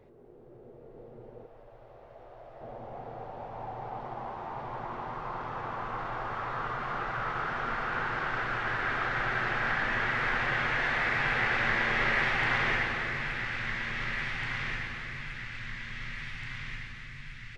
long-sweep
A bunch of various filtersweeps I created in Adobe Audition by generating whitenoise and using the filtersweep plugin. Useful for creating build-ups.
buildup, noise, white, sweep, filter, filtersweep, whitenoise